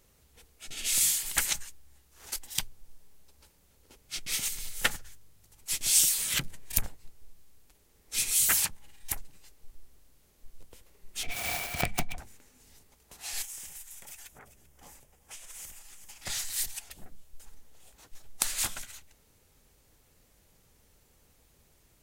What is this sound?
Flipping through pages 2. Recorded with Behringer C4 and Focusrite Scarlett 2i2.